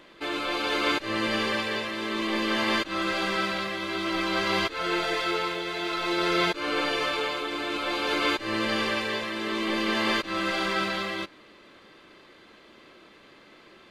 Sad Theme
Simple thing i made in FL studio, i'm a beginner.. would be lovely to get some tips :)
Sad, ending, Slow